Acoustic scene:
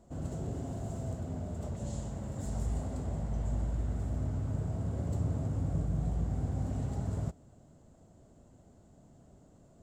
bus